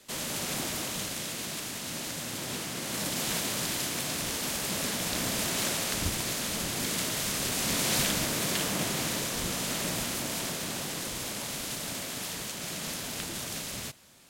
Tuuli puissa ja pensaissa, metsä / Light wind, breeze in the woods, leaves rustling in the trees and bushes
Hiljainen, kevyt, puuskittainen, suhiseva tuuli metsässä, lehdet kahisevat.
Paikka/Place: Nigeria
Aika/Date: 14.02.1989